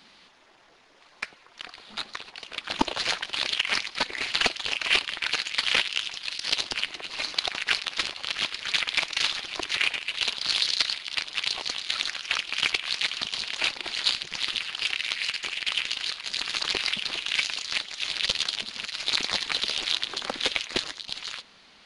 Crujido Papel
Field recording of paper noises